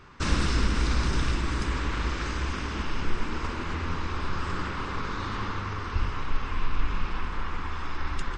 Passing cars
This was recorded in Nr. Nebel, a very small danish city in western jutland. It's simply a recording of mainly cars passing, and some pedestrians in the background.
It's a bit of an experiment also. I was tired of the windshields on my two small microphones on my PR1 portable digital recorder. Too much wind have destroyed way too many recordings, so i decided to do something about it. I found an old foam madras, and cut out two new and bigger windscreens. It helped!
Also i tried to have the microphones point in opposite directions with a full 180 degree difference. I got the result i wanted, a very clear difference in consending an descending (i hope i'm making sense) audio, between the two channels. Great when recording things passing by.